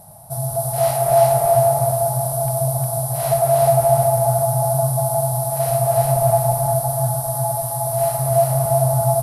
4X low brushby
Cross fading highs over rumbling lows. It loops okay.
Just scraping a guitar string and adjusting it in Audacity.
brush, effect, pan, sfx, sound, sweep, swish, swoosh, whoosh